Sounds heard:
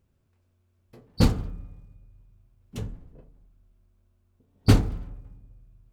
door, domestic sounds and home sounds